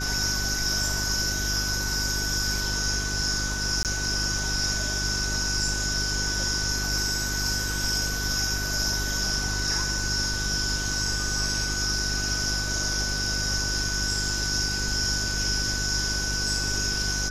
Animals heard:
Russet-backed Oropendola, Undulated Tinamou